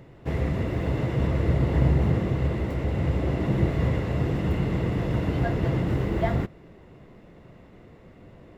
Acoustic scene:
subway